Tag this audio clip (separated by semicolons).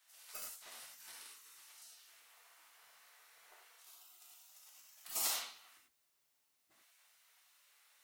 Close; Door; Metal; Open